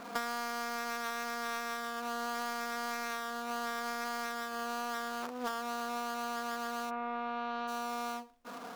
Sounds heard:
trumpet, brass instrument, musical instrument, music